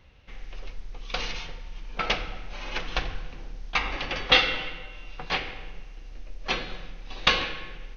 Playing with kitchen spoons slowed down. Reverb is natural